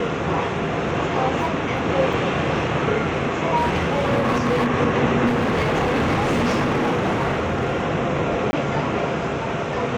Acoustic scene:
subway